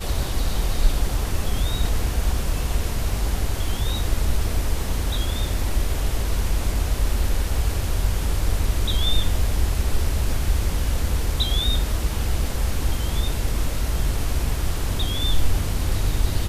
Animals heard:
Ovenbird, Yellow-bellied Flycatcher